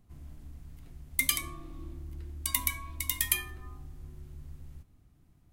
Recording different sounds of my bicycle. Made with a zoom h4 recorder
bicycle, cycles, metal, repetitive, rotating, studio, wheels